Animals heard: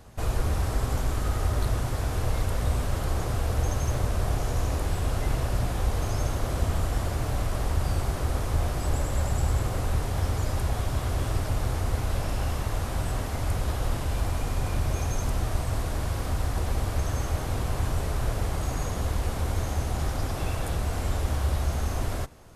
Black-capped Chickadee